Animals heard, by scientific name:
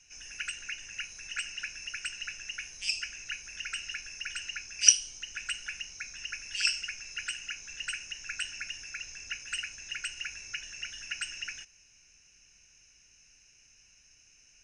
Dendropsophus minutus, Leptodactylus podicipinus